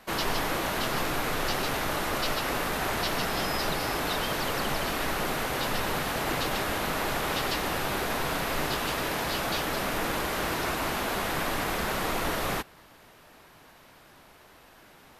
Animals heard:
White-crowned Sparrow